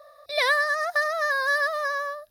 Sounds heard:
female singing, singing, human voice